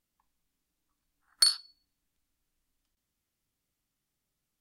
Pestle falling against rim of mortar. Both objects made of porcelain.